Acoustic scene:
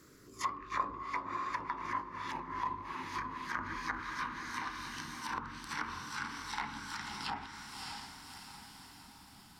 restroom